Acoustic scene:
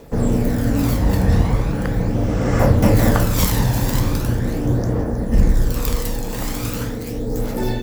elevator